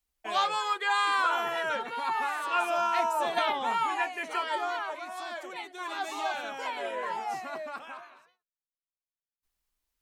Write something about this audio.
Interior vocal (French) ambiences: sport event crowd
crowd, interior, localization-assets, sport, vocal-ambiences